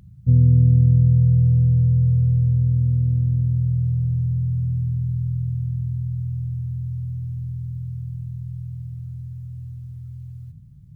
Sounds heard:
guitar, plucked string instrument, musical instrument, music